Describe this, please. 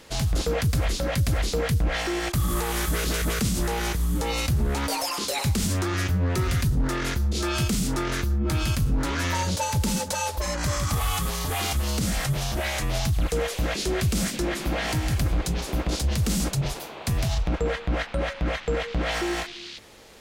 Capital Breaker Template 01
This is a clip of the first process of my new track, for anybody to use.
mastering, layering, drum, compression, limiting, synth, kick, snare, hat, EQ, parametric, bass, perc